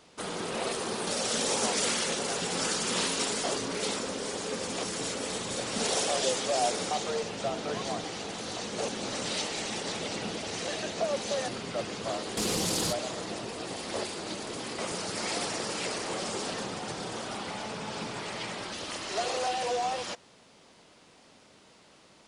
san bruno fire2010 mono
A recording of a neighborhood fire caused by a gas explosion in San Bruno Ca. USA 2010
California, communication, co-operation, destruction, disaster, emergency, field-recording, fire, fire-men, fire-women, radio, san-Bruno, water